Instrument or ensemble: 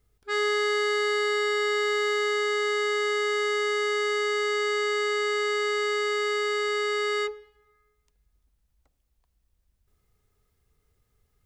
accordion